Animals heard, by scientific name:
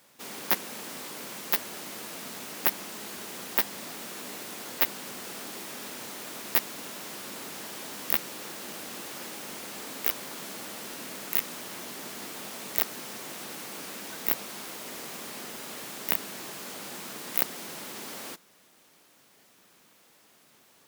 Phaneroptera nana